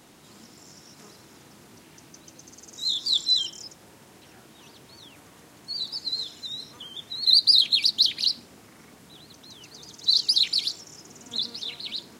20110320 crested.lark
close call of Crested Lark (Galerida cristata) with insects in background. Recorded at the Donana marshes, S Spain. Shure WL183, Fel BMA2 preamp, PCM M10 recorder
birds, field-recording, spring, crested-lark, south-spain, donana, marshes